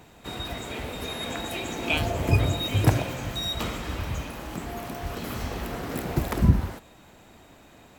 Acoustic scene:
subway station